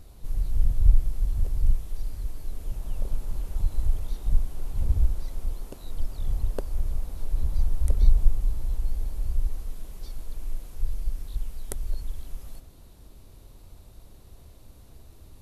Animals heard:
Eurasian Skylark, Hawaii Amakihi